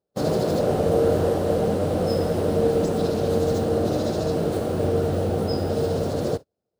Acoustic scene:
residential area